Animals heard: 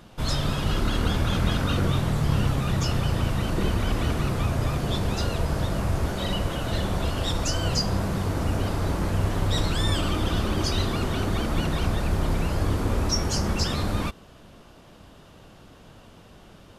Crimson-fronted Parakeet, Great Kiskadee, Rufous-capped Warbler